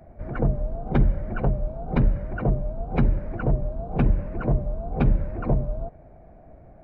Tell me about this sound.
Windshield Wiper In Car
Windshield wipers wiping car windows. From the inside of a car, quite muffled.
Recorded with Edirol R-1 & Sennheiser e185S.
car, glass, inside, motion, muffled, rubber, sweep, sweeping, sweeps, wiper, wiping